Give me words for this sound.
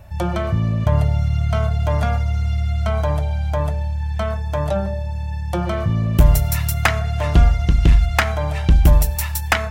Hip Hop BACKGROUND
Made sound with Magix Music Maker. This is a very laid back sound. It may be too long.